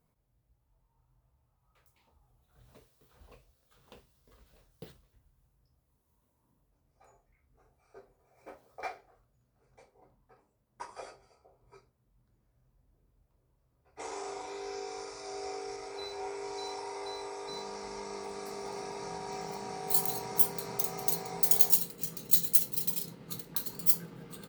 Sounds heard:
coffee machine, cutlery dishes, footsteps, microwave